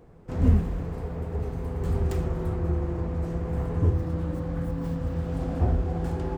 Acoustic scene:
bus